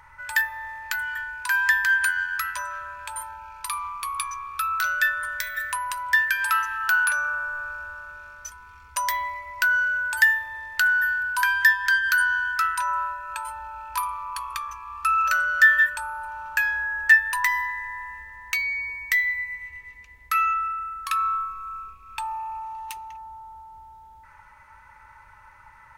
Stereo recording of a mechanical music box from a "KIDS II" infants toy. Recorded in my closet using a Rode NT4 X-Y stereo mic through a Korg D32XD recording desk.
kids-ii, music-box